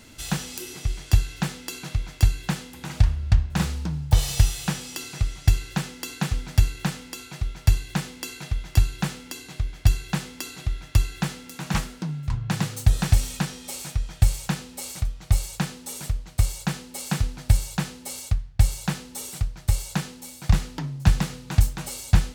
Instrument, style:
drum kit, jazz